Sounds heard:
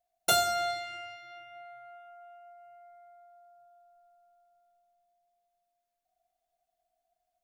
keyboard (musical), musical instrument, music